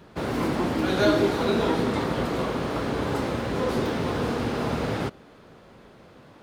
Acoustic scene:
subway station